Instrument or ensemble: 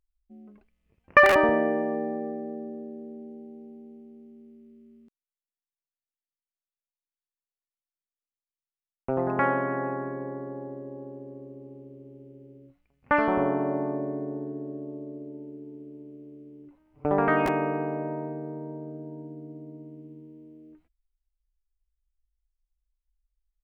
electric guitar